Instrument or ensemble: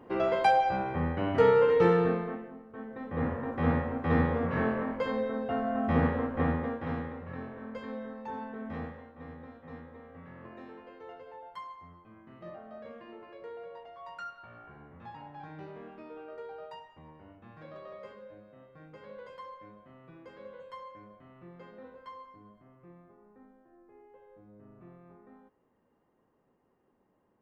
solo piano